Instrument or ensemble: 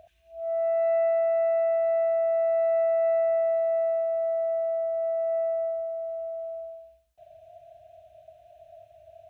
alto saxophone